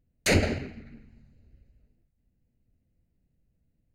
Shooting Sounds 037
gameaudio, futuristic, laser